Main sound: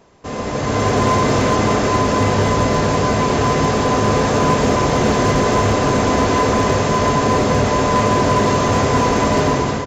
fan